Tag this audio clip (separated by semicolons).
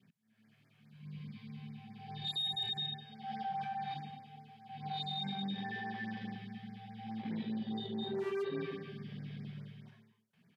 feedback; guitar